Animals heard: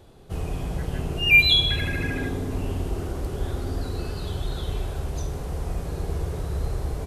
Veery, Wood Thrush